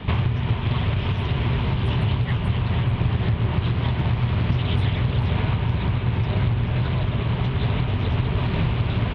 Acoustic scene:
car